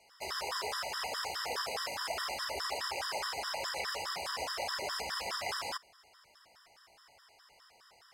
Ambience-Wildlife Duncan Southern Ontario
A field recording of a field near Duncan Ontario.
Actually Mono
sennheiser 412
SD 552
Ambience, birds, bugs, Duncan, Field-Recording, insects, nature, Ontario, wildlife